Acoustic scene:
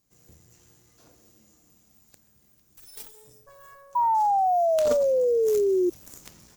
elevator